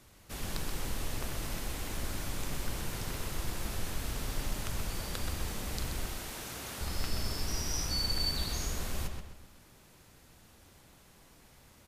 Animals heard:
Black-throated Green Warbler